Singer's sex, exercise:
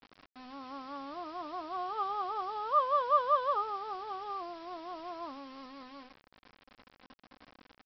female, arpeggios